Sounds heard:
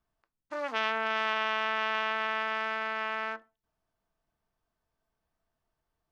trumpet, brass instrument, musical instrument, music